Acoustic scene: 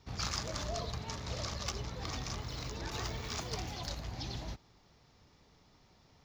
park